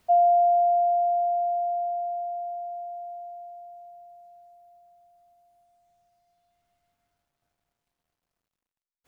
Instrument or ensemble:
vibraphone